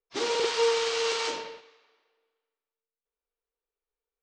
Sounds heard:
mechanisms